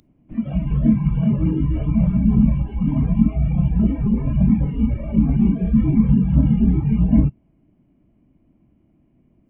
Kettle Boiling Contact Mic Recording 2 (Geofon)
Recording of a kettle boiling. Recorded with a LOM Geofon contact microphone into a Sony PCM-A10.
PCM-A10, ambience, ambient, appliances, boil, boiling, bubbles, contact-mic, contact-mircorphone, geofon, hot, lom, recording, sony, water